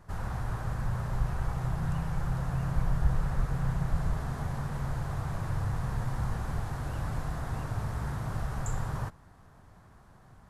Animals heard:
American Robin, Northern Cardinal